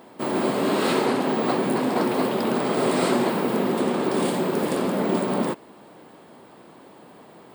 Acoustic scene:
bus